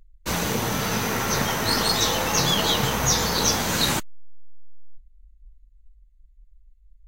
pajaritos morning
birds morning house
birds, house